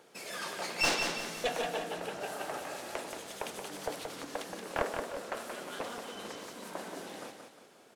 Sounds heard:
walk and footsteps, laughter, human voice